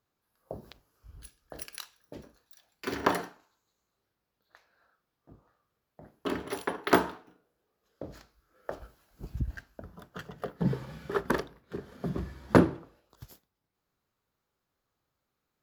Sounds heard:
footsteps, keychain, wardrobe drawer open close